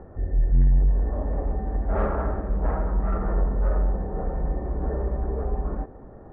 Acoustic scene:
elevator